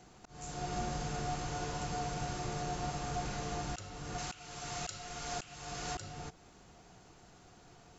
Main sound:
valve